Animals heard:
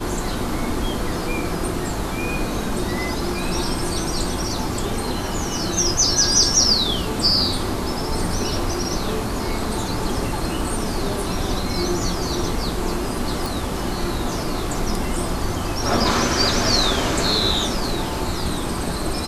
Rufous-collared Sparrow, Slate-throated Redstart, Yellow-backed Oriole, Yellow-faced Grassquit